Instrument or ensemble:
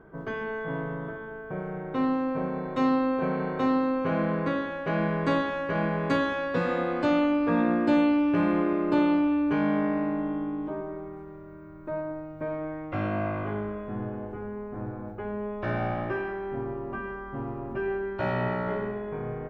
solo piano